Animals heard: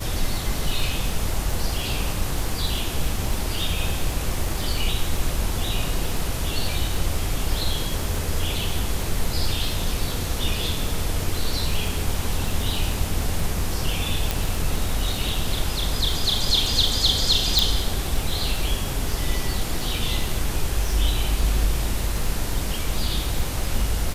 Ovenbird, Red-eyed Vireo